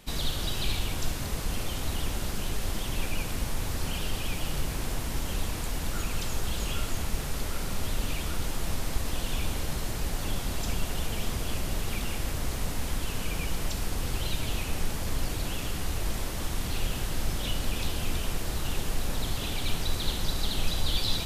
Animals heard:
American Crow, Black-and-white Warbler, Ovenbird, Red-eyed Vireo